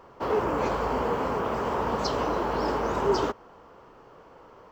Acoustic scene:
residential area